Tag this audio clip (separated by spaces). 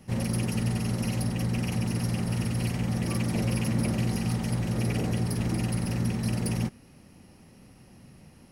soda noise hum machine